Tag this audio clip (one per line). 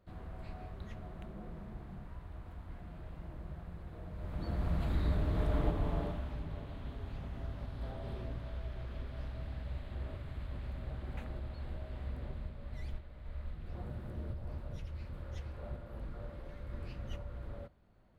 city
soundscape
background-sound
ambiance
general-noise